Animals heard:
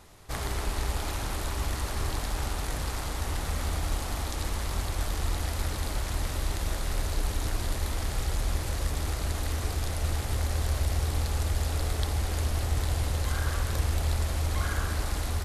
Red-bellied Woodpecker